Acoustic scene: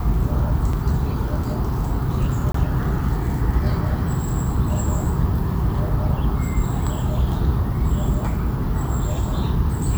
park